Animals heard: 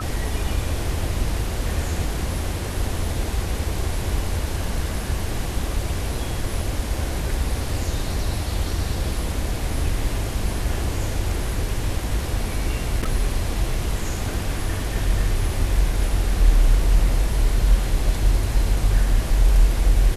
American Robin, Wood Thrush